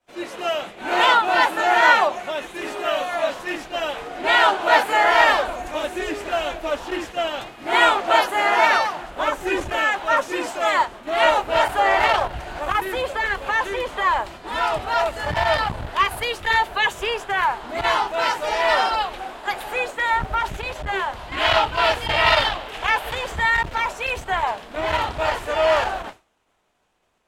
BLM 1 Protest Lisbon Portugal June 2020
Sounds from the Black Lives Matter protest in Lisbon June 2020.
Recorder: Zoom H6N